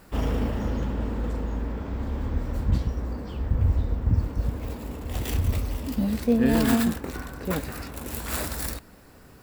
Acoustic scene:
residential area